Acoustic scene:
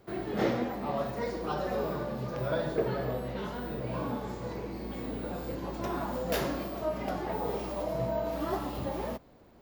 cafe